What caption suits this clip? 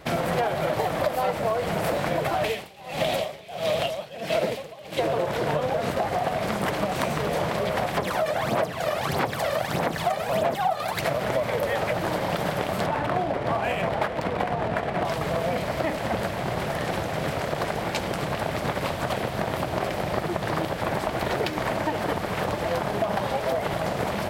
Helsinki City Maraton 2015. Juoksijoita ohi jatkuvana massana, ryhmiä. Askeleita, juoksuaskeleita, puhetta. Muovisia vesimukeja pudotetaan maahan.
Äänitetty / Rec: Zoom H2, internal mic
Paikka/Place: Suomi / Finland / Helsinki
Aika/Date: 15.08.2015